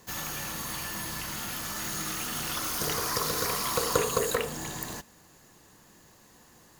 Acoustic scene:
restroom